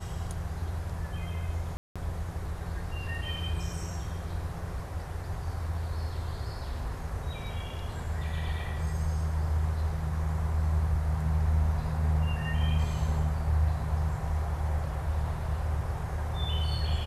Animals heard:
Common Yellowthroat, Wood Thrush